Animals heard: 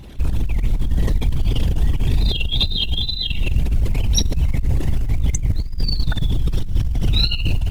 Blue Jay, Eastern Wood pewee, Hairy Woodpecker, Rose-breasted Grosbeak, Veery